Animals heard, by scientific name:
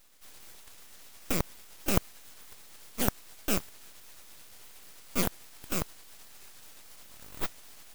Poecilimon veluchianus